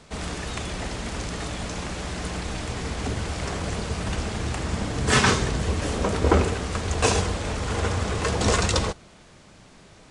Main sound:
rain